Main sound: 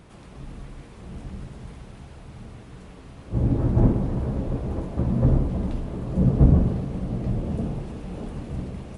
thunder